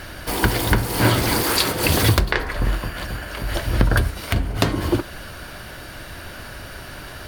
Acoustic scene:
kitchen